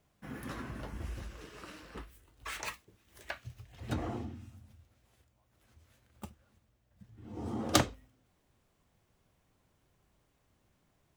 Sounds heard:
wardrobe drawer open close